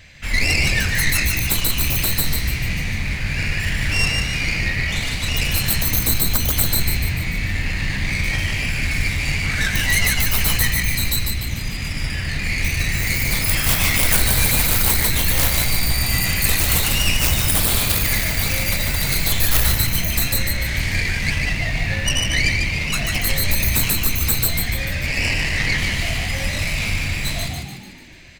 dawnchorus with cuckoo
This is part of a longer recording, I started at 4.20 am at the end of May 2009 on the outskirts of Esbjerg in Denmark. Cuckoo time, like every spring!
That's what I call a strong dawn-chorus!
AT3031 microphones, FP-24 preamp into R-09HR.
denmark, field-recording, cuckoo, birdsong, dawnchorus